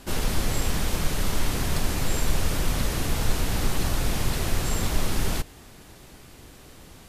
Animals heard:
Brown Creeper